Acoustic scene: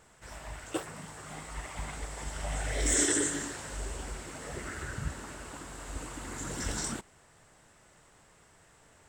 street